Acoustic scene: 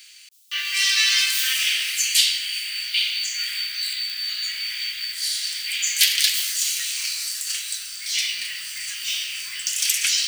subway station